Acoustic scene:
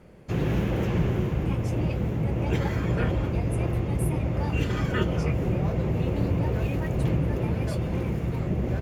subway